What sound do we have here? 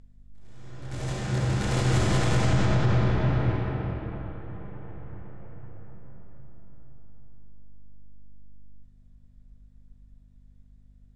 EXPLOSIVE TRANSITION
Cinematic Boom Sound with Audacity Granular Scatter Processor applied.
WHEN USING THIS SOUND I RECOMMEND THAT YOU WRITE DOWN THE ORIGIN SO YOU CAN PROVE IT IS LEGAL.
boom, tnt, epic, explosion, destruction, trailer, transition, cinematic